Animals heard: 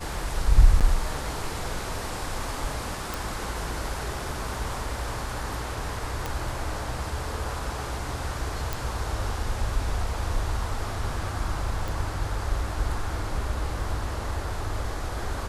unidentified bird